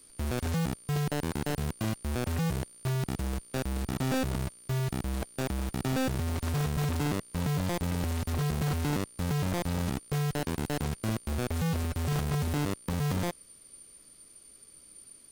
Warndo Equals Love Pattern 1
8bit, cheap, chiptunes, drumloops, gameboy, glitch, nanoloop, videogame